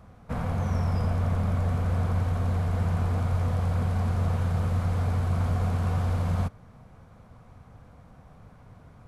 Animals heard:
Red-winged Blackbird